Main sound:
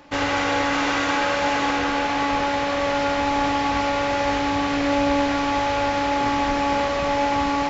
fan